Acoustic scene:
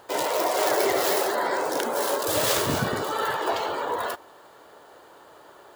residential area